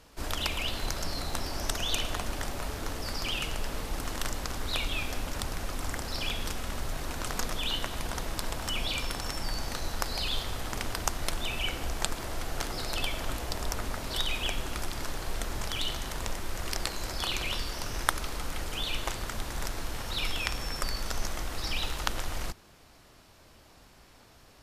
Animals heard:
Black-throated Blue Warbler, Black-throated Green Warbler, Red-eyed Vireo